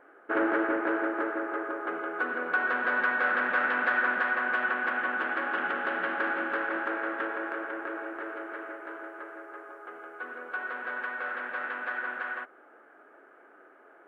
Some clicks & cracks here.. Kontakt 5 has been giving me some performance issues lately.
Guitar Passage (90 BPM_ E Minor) by SSS_Samples
License -
Over the city Piano theme by EKVelika
License -
License -
kick 2 psy by brudelarge
License -
Spyre Break 27 by eryps
License -
dance, stab, reverb, recording, delay, loop, synth, effect, atmosphere, trance, space, loopmusic, drums, music, ambient, electronic, pad, sound, piano, Mix